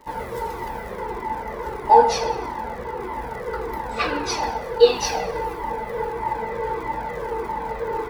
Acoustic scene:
elevator